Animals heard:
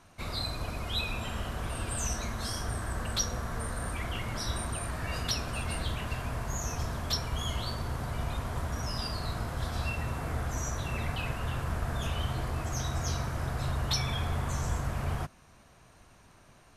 Gray Catbird, Red-winged Blackbird